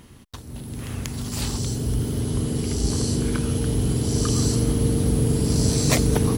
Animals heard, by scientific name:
Neotibicen robinsonianus